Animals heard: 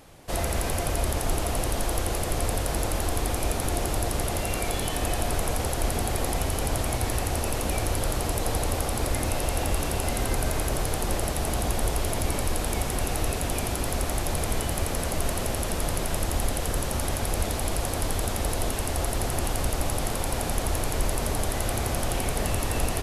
Wood Thrush